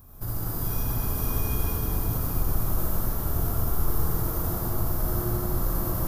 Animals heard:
Blue Jay, Yellow-rumped Warbler